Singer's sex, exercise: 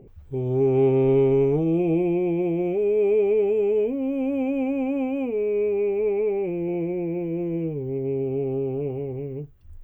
male, arpeggios